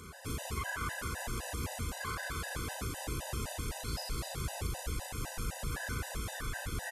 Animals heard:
American Crow, Eastern Phoebe, Red-bellied Woodpecker